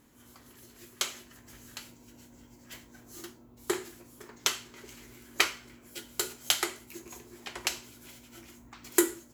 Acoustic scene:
kitchen